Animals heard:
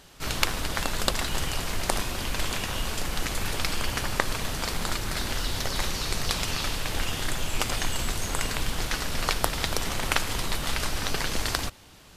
Blackburnian Warbler, Ovenbird